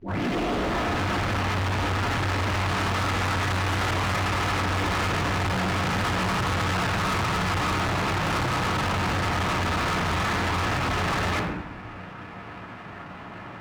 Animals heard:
unidentified bird